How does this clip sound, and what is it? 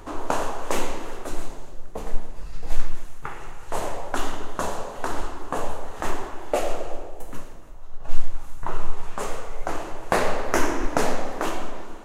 Treppen haus Fustapse